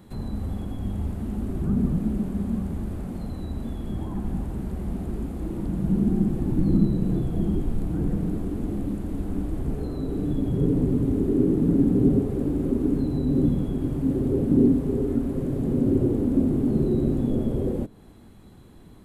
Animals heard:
Black-capped Chickadee